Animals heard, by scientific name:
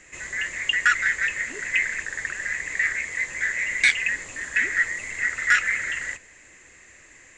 Boana bischoffi, Leptodactylus latrans, Sphaenorhynchus surdus